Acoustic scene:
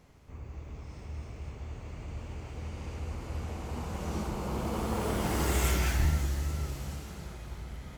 street